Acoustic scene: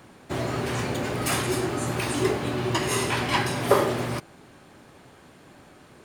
restaurant